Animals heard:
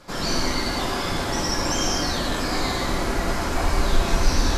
Great Kiskadee, Rufous-collared Sparrow, Yellow-backed Oriole